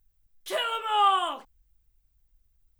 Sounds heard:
shout, human voice